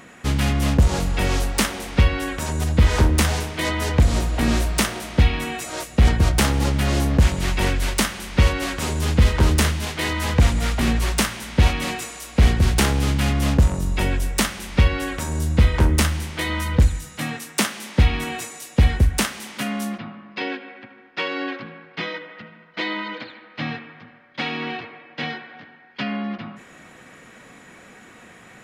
Guitar with beat 5 was made on the app groovepad.
It would be awesome if you could tell me if you use this sound for anything (you don't have to of course). :D
beat, cool, drum-loop, drums, groovy, guitar, loop, rhythm